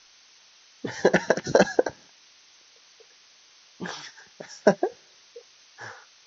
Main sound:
laughter